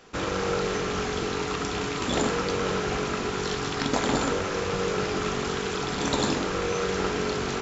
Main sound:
pump